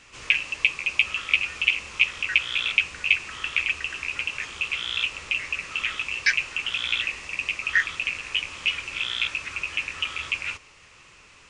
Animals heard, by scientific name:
Boana bischoffi, Scinax perereca, Sphaenorhynchus surdus